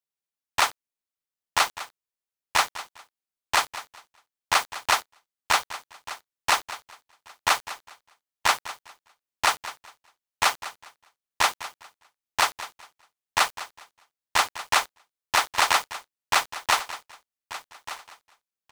jomox clap
clap from a jomox 999
analog, drum-loop, claps, house